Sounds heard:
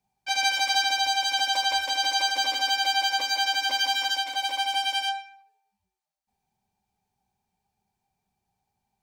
bowed string instrument, musical instrument, music